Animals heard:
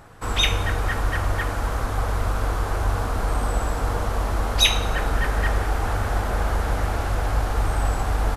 American Robin